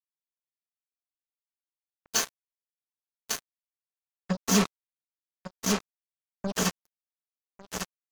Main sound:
sneeze